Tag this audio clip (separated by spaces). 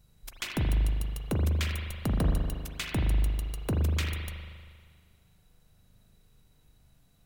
101bpm beat cheap distortion drum drum-loop drums engineering loop machine Monday mxr operator percussion-loop PO-12 pocket rhythm teenage